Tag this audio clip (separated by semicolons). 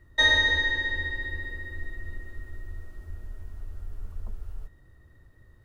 samples; note; keyboard; toy